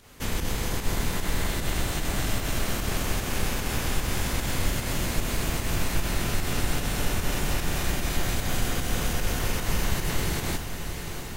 Noise Garden 12
1.This sample is part of the "Noise Garden" sample pack. 2 minutes of pure ambient droning noisescape. Horror noise.
drone, effect, noise, reaktor, soundscape